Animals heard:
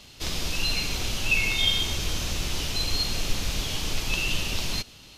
American Robin, Blue Jay, Wood Thrush